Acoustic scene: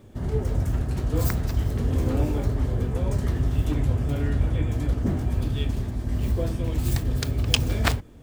crowded indoor